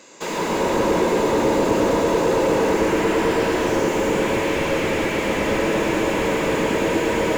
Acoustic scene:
car